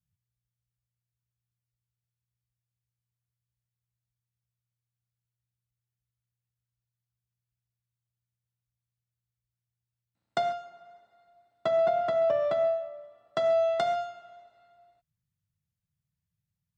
A piano motif in FMaj; at 140BPM.